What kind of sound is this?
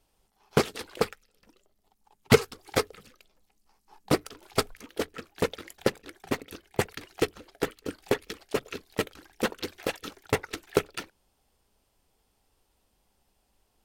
Sound of plunger squelching water.